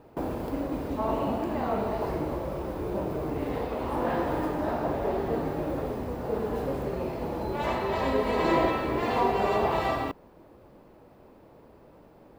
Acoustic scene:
subway station